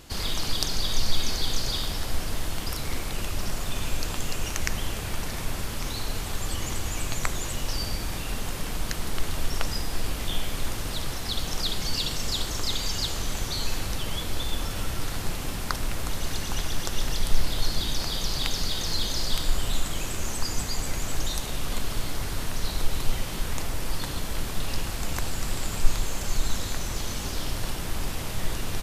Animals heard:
American Robin, Black-and-white Warbler, Ovenbird, Rose-breasted Grosbeak, Unknown